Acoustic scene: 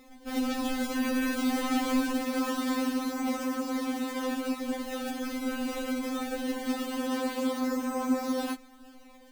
residential area